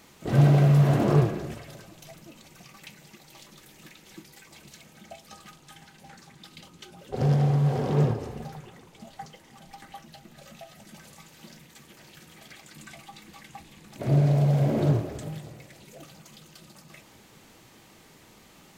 TOILET LOOP
This sound come from the toilet out off order. Recorded with Roland 26R, Stereo Intern / Micro.
House, Water, Loop